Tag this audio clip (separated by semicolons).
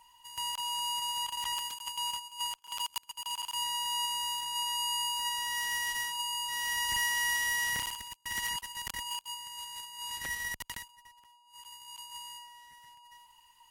bending; circuit; electric